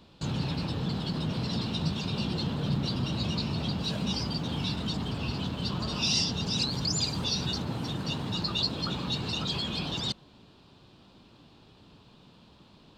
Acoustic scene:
park